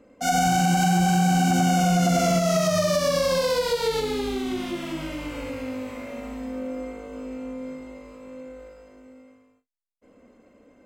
Broken Transmission Pads: C2 note, random gabbled modulated sounds using Absynth 5. Sampled into Ableton with a bit of effects, compression using PSP Compressor2 and PSP Warmer. Vocals sounds to try to make it sound like a garbled transmission or something alien. Crazy sounds is what I do.
loop, granular, samples, evolving, texture, vocal, atmosphere, artificial, space, cinematic, synth, pads, glitch, industrial, ambient, drone, horror, soundscape, pack, experimental, electronic, dark